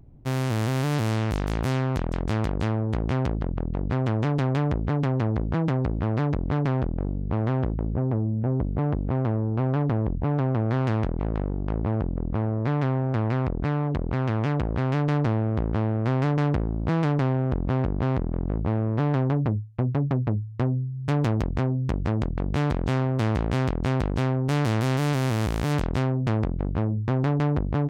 92.5 Am bass seq gen
A semi-generative synth bassline in A minor with an evolving filter envelope.
music, electronic, moog, generative, groovy, fitered, analog, synth, bass